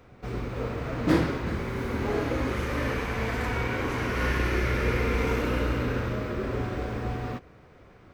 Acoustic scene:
cafe